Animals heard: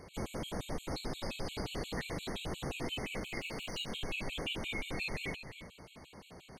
Hawaii Creeper, Red-billed Leiothrix